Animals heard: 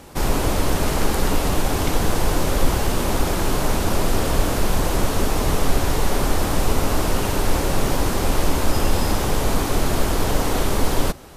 Black-throated Green Warbler